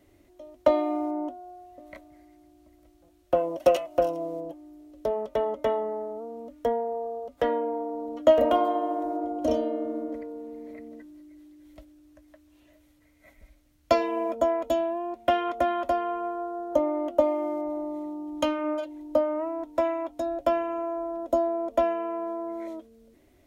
Tuning a Ukelele